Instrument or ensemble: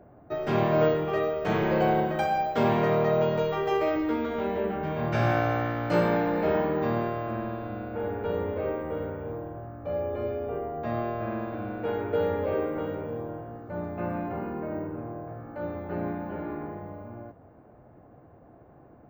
solo piano